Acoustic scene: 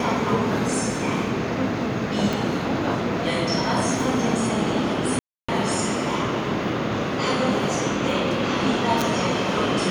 subway station